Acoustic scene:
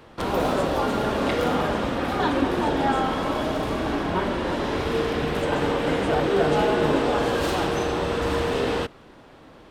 crowded indoor